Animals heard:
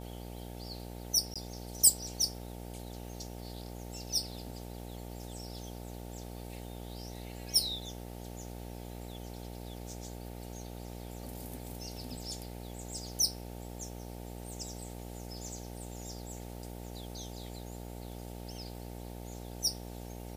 Pale White-eye, Red-headed Weaver